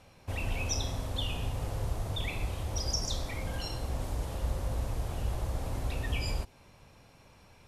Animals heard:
Gray Catbird